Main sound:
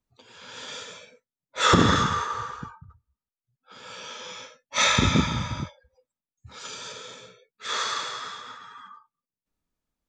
sigh